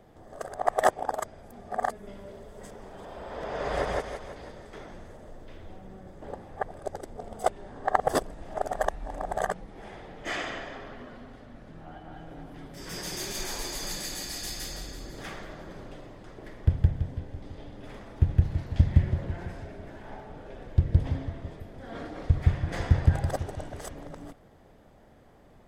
Musique concrete piece
concrete, musique, piece